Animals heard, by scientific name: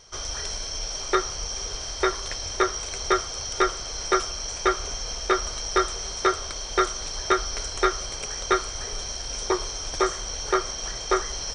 Boana faber, Leptodactylus notoaktites